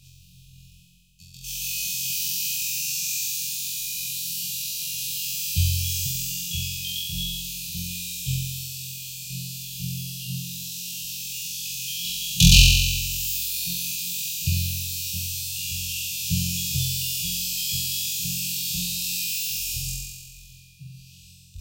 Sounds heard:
door open close, footsteps, phone ringing, running water